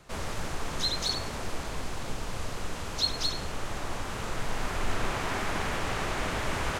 Wind in the larch tree
Some wind in a Larch tree plus some birdsong and at the beginning some distant voices. All that recorded in a garden near Ovtrup / Denmark. AT3031 microphones with windjammers, R-09HR recorder and FP-24 preamp.